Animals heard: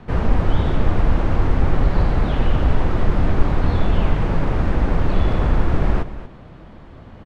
Blue-headed Vireo